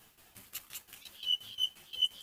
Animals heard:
Pygmy Batis